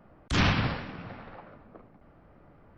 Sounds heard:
explosion